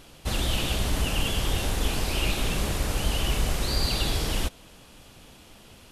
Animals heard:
Eastern Wood-Pewee, Red-eyed Vireo